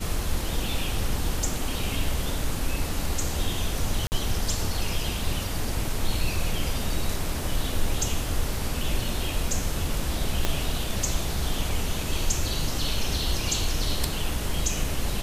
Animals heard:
Eastern Wood pewee, Ovenbird, Red-eyed Vireo